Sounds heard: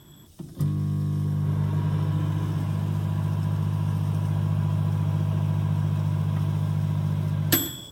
microwave